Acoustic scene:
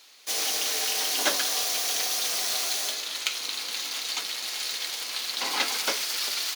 kitchen